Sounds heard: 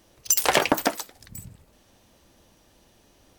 shatter, glass